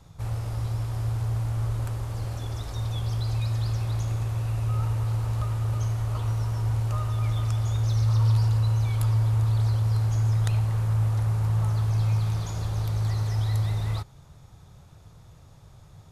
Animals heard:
American Goldfinch, Canada Goose, Downy Woodpecker, Gray Catbird, Swamp Sparrow, White-breasted Nuthatch